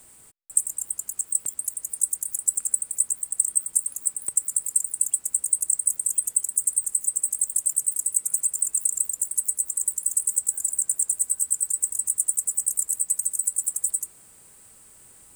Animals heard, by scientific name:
Decticus albifrons